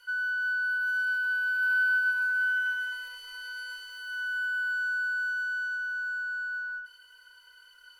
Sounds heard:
wind instrument and woodwind instrument, musical instrument, music